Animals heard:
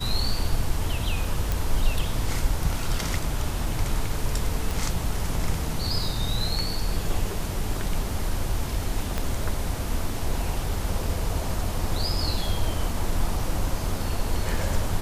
Black-throated Green Warbler, Eastern Wood pewee, Red-eyed Vireo